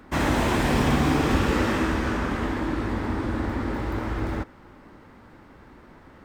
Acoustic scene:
street